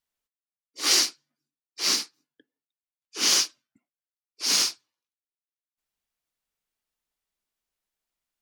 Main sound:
sniff